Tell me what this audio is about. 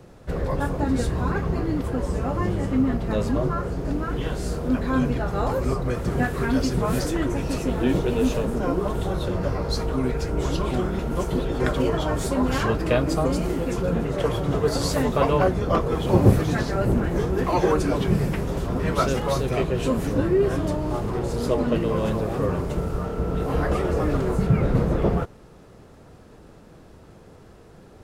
Train ambience and people talking on S-Bahn ride from munich airport to central station.
Recorded with Zoom H1 and Rycote windscreen.
LoCut OFF, manual level
electric, electric-train, metro, people, rail-way, railway, riding